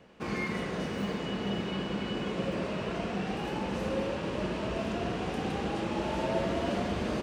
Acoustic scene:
subway station